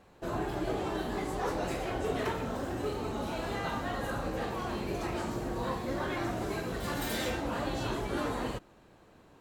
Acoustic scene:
crowded indoor